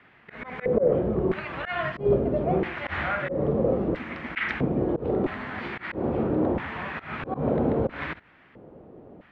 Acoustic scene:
residential area